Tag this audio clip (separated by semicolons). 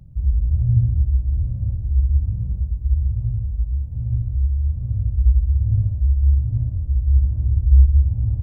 rumbles; Vibrating; Muffled